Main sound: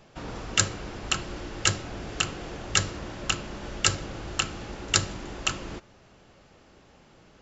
valve